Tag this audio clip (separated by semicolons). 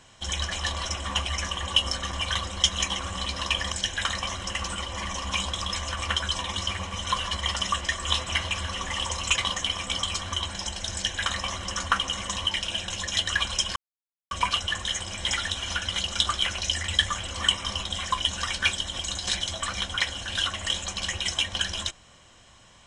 pipe; water; water-spring; field-recording; water-tank; sound-effect; ambient; movie-sound